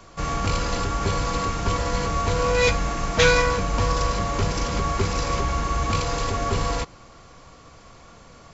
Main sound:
slide rail